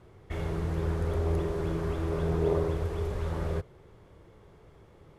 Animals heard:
Gray Catbird, Northern Cardinal